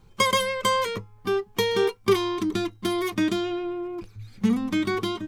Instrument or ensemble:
acoustic guitar